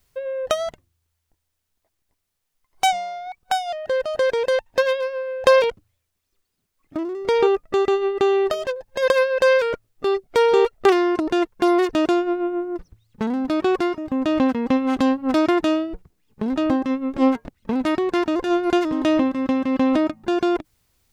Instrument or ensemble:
acoustic guitar